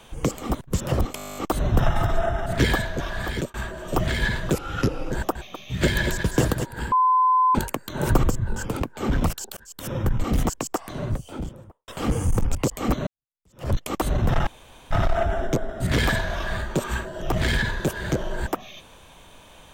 Ha, ha ha mix 2021-05-16--11.28.21
Ermmm....Growling laughter with nonsensical whispering